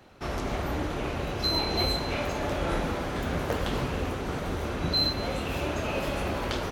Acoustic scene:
subway station